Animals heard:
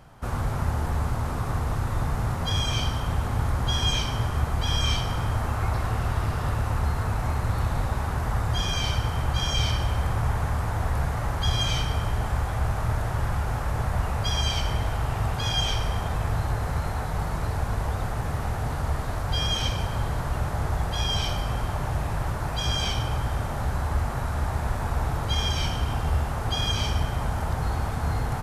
Blue Jay